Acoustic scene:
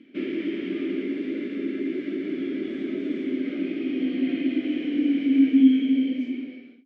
subway station